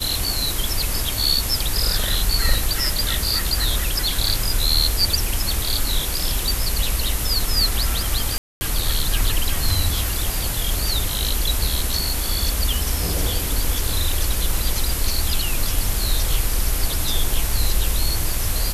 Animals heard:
Erckel's Francolin, Eurasian Skylark